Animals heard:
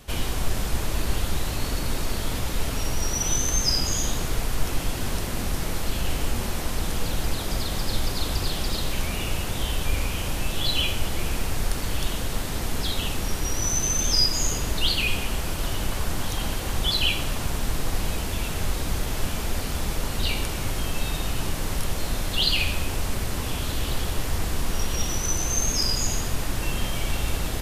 Black-throated Green Warbler, Eastern Wood pewee, Hermit Thrush, Ovenbird, Red-eyed Vireo, Scarlet Tanager